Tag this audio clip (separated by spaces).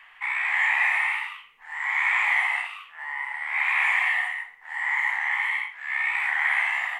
croak frogs pond